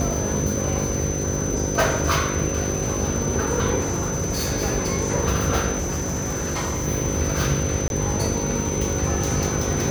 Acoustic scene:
restaurant